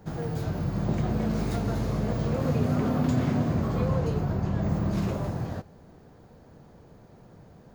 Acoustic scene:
bus